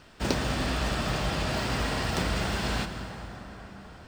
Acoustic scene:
street